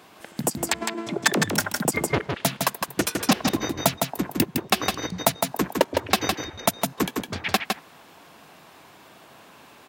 This loop has been created using the program Live included Ableton 5and krypt electronic sequencer drums plug in in the packet of reaktorelectronic instrument 2 xt